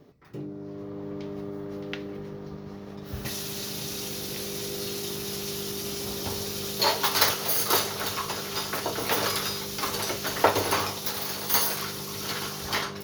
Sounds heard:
cutlery dishes, microwave, running water